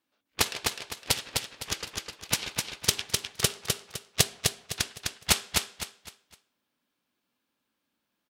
Unfolding a piece of computer paper quickly in front of a Samson Meteor USB microphone.